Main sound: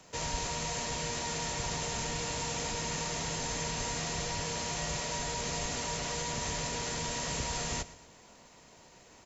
fan